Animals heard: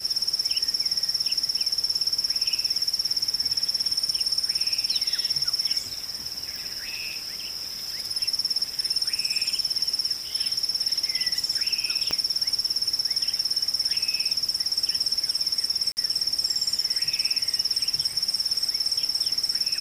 Parrot-billed Sparrow, Slate-colored Boubou